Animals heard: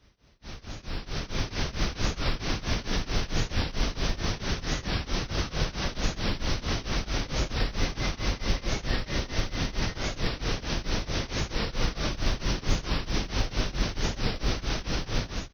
Dark-eyed Junco